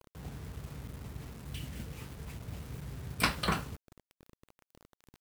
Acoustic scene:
kitchen